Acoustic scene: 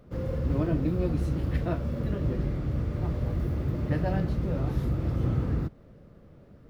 subway